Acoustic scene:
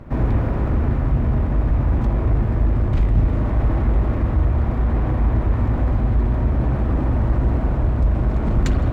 car